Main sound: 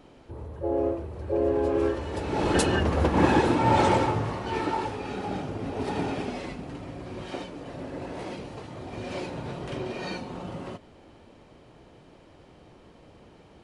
train